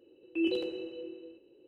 effect notify
simple synth effect for my game.
synth, pickup, item, levelup